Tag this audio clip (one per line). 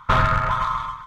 electronic
spacey
industrial
effect